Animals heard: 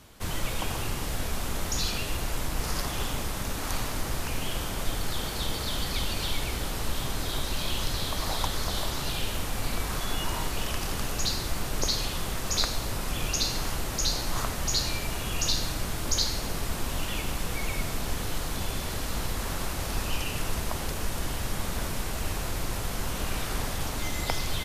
American Robin, Hermit Thrush, Least Flycatcher, Ovenbird, Red-eyed Vireo